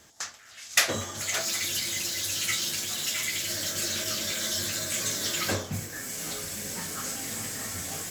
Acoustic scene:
restroom